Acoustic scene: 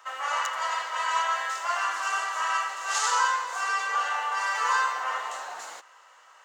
subway station